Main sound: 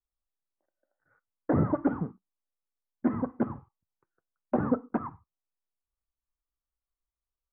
cough